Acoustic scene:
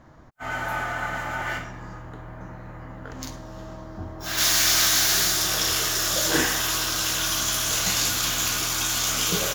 restroom